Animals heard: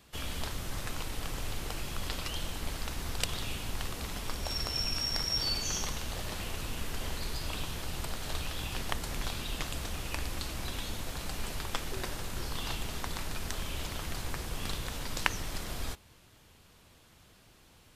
Black-throated Green Warbler, Red-eyed Vireo